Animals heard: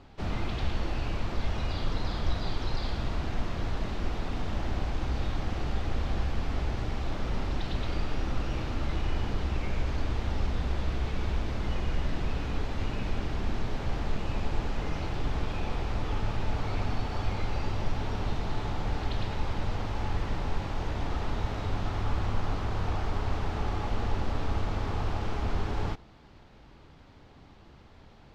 American Robin, Black-throated Green Warbler, Ovenbird, Wood Thrush